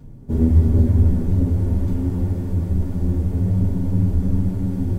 KELSOT25 long quiet receeding slide
Booming sound created via an avalanche on Kelso Dunes.